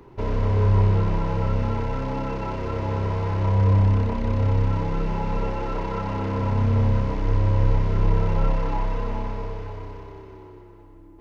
Soft Ambience
I used layers of HQ vsts to make a nice dark Ambient. 9 layers = 60 % CPU